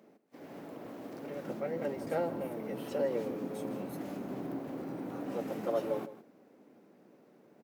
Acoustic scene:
car